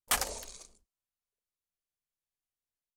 instant chill 2
this sound can be used for freeze scenes or things like that, you know. made with audacity by joining some sounds recorded with my cell phone and other sounds of crunchy wood as it sounds like crushed ice